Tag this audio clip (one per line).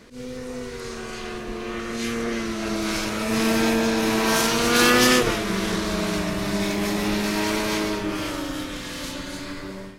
field-recording
motor-sports
recreation
snowmobile-trail
snowmobiles
winter